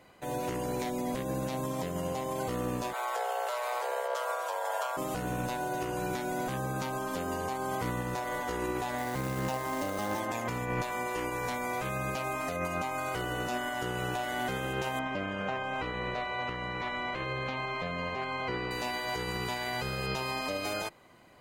fete foraine 2
Second version of my broken merry go round loop. It's a long (20 sec) out-of-tune (yes) loop (it's already cutted) made with only synths (ymVST, skyscraper, etc.). I've composed it as a small part for a little techno live concert, it can be used for something else !
180bpm, 64bit, broken, loop, out-of-tune, stupid, synth